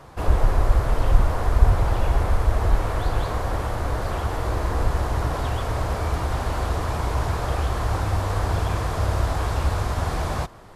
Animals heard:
Red-eyed Vireo